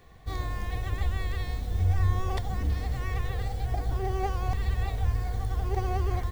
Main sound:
mosquito